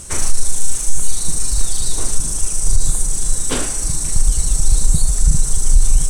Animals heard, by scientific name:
Amphipsalta zelandica